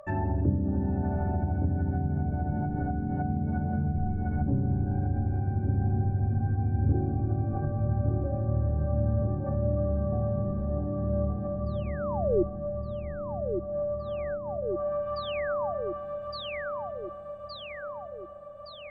BCO - Äitienpäivä '22
Melodic piano, textured strings, and ethereal vocals.
ambience, ambient, atmosphere, calm, cinematic, drifting, ethereal, harmonic, melodic, new-age, piano, relaxing